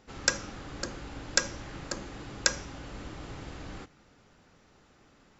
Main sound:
valve